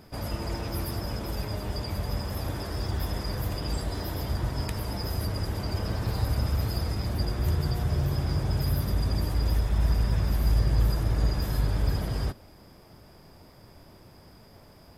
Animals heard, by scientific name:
Ornebius aperta